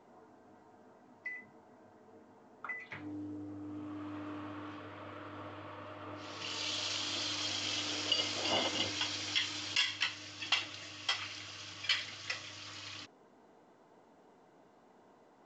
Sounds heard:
cutlery dishes, microwave, running water